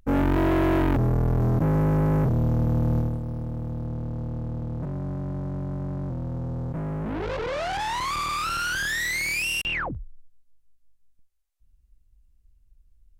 aphex twin inspired bass sample